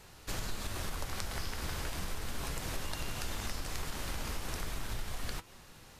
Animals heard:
Hermit Thrush, Ovenbird